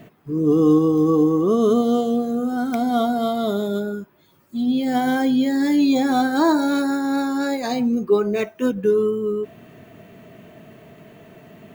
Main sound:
sigh